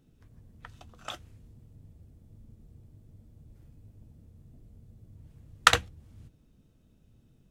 Picking up and Putting Down Object
This can be used for almost anything being picked up and put down on table.
down, Object, Picking, Putting, rotate, up